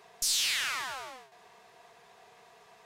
sfx-fuzz-sweep-1
Made with a KORG minilogue
effect, fx, synthesizer, game, sfx, sound